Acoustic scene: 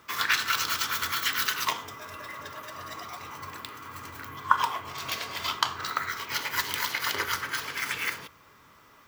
restroom